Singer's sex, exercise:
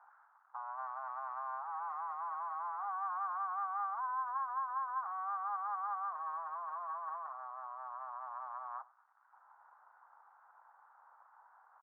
male, arpeggios